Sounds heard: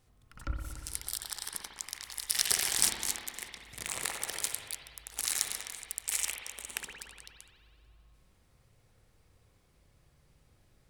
crumpling and crinkling